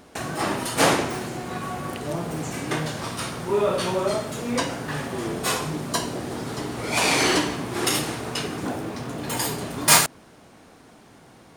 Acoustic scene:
restaurant